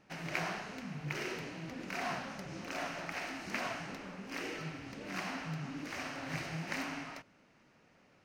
Binaural field-recording of Els Segadors, the National Anthem of Catalonia, sung at "V" rally in Barcelona, on September 11th, 2014. It's followed by people shouting "I-Inde-Independència" (freedom).
freedom, ambience, okm-II, zoom, binaural